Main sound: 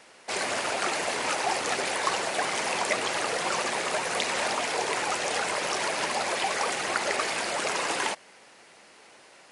stream or river